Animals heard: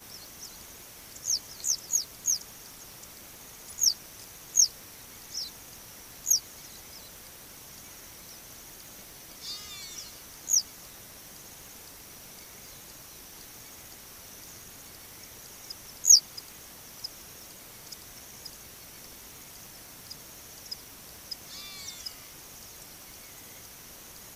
Hadada Ibis, Western Yellow Wagtail